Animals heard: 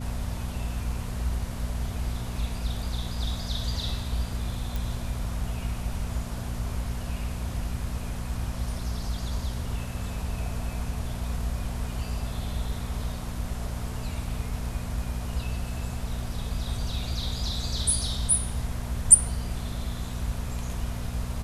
Ovenbird, unidentified bird